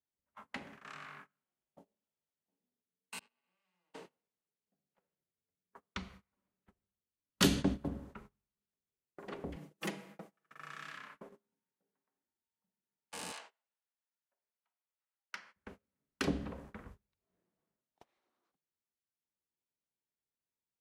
Room door open and close
The sound of a traditional house/rooms door. Its made of wood and not at all big or heavy.
creak, door, house, room, wooden